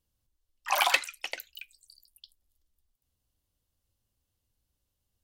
Water bubble 7
bubble, splash, Water, water-drops